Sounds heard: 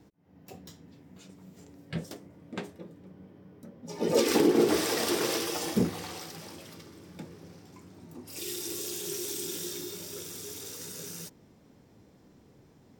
footsteps, light switch, running water, toilet flushing